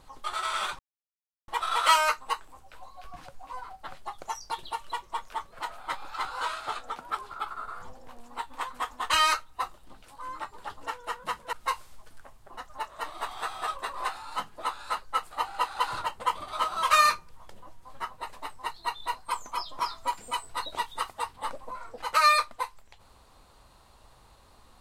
Chicken close
Stereo field recording inside a chicken house. Some got very close. Excited clucking, some rooster crowing.
Recorded with Tascam DR 40
field-recording, picking, chicken, rooster, farm, chickens, hens, clucking, close, ambience, atmosphere